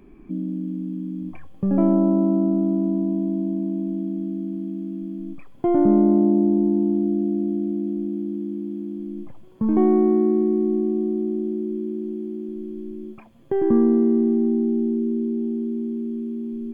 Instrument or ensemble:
electric guitar